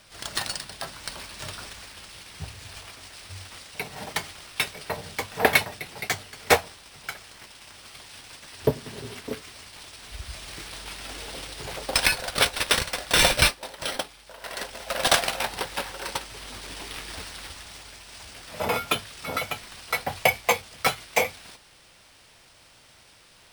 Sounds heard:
cutlery dishes, footsteps, running water